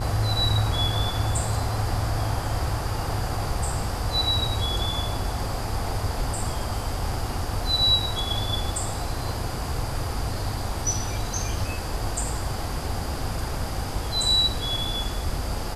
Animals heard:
Black-capped Chickadee, unidentified bird